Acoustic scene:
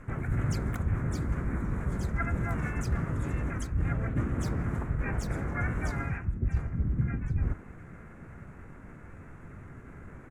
park